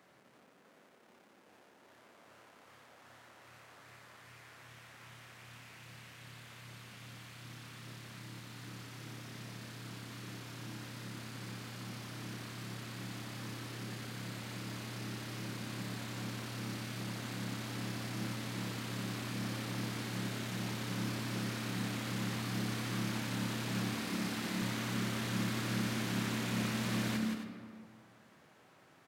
long sweep up fx 2
long sweep up fx usefull for film music or sound design. Made with the synth Massive, processed in ableton live.
Enjoy my little fellows
ambient, atmosphere, effect, electronic, fx, long, noise, pad, sci-fi, sfx, sound-design, strange, sweep, synth, tension, up, uplifter, white